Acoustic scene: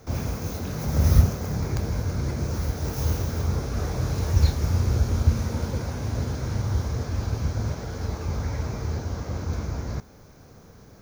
park